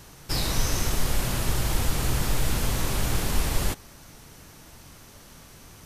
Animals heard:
Black-throated Blue Warbler